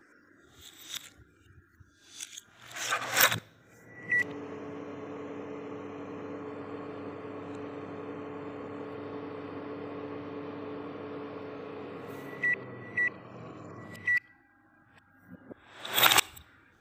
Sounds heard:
keychain, microwave